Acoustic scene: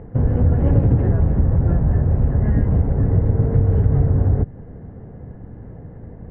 bus